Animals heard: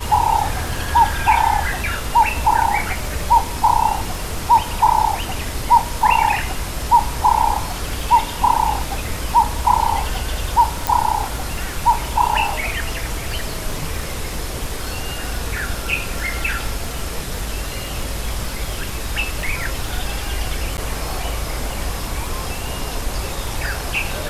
Common Bulbul, Ring-necked Dove